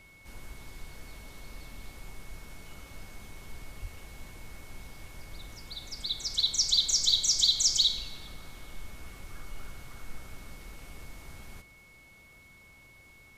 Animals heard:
American Crow, Common Yellowthroat, Ovenbird